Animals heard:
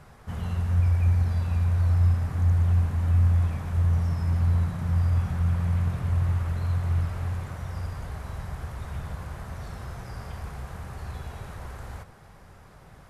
Baltimore Oriole, Eastern Phoebe, Red-winged Blackbird